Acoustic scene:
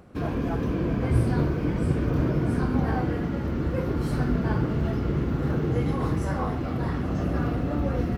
subway